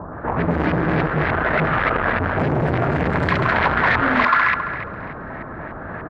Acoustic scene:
kitchen